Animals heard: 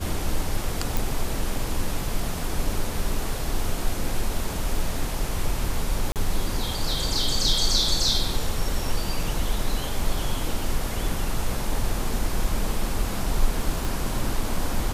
Black-throated Green Warbler, Ovenbird, Purple Finch